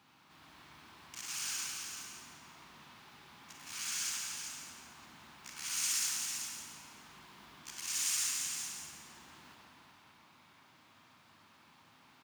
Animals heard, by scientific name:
Chorthippus dichrous